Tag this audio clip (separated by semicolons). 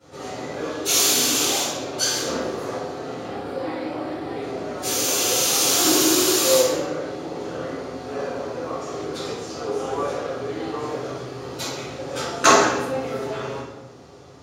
espresso; shop; coffee; barista; cappucino